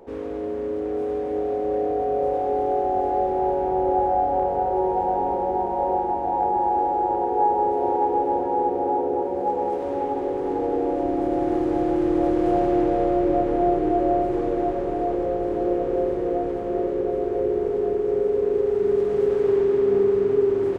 Relax Ambient Sea Music Short
Relax Ambient Sea Music